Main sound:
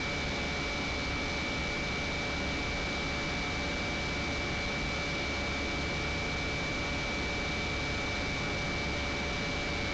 pump